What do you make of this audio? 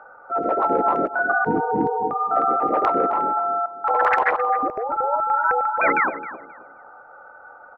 Alien TV Transmission
Effect, Dubstep, Spooky, Sound, Background, Noise, Dub, Synth, Audio, Alien, Ambient, Electronic